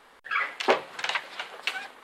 Old door open
A realistic, old opening door sound, for example RPG, FPS games.